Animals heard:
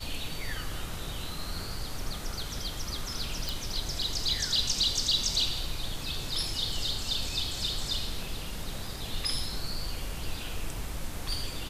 Black-throated Blue Warbler, Eastern Wood pewee, Hairy Woodpecker, Ovenbird, Veery